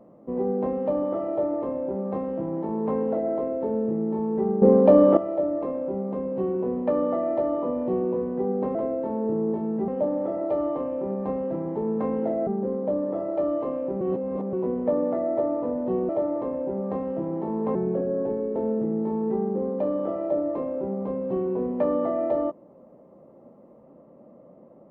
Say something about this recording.
Piano loops 033 octave long loop 120 bpm
120, 120bpm, bpm, free, loop, music, Piano, reverb, samples, simple, simplesamples